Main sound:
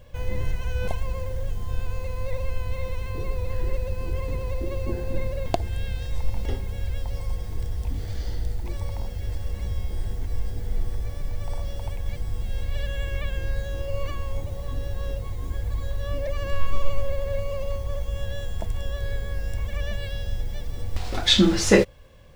mosquito